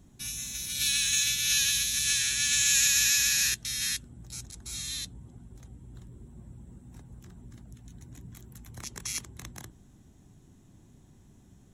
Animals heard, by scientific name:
Neotibicen superbus